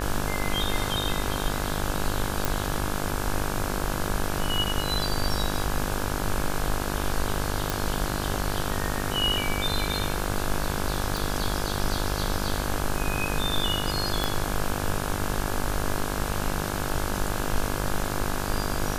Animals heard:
Hermit Thrush, Ovenbird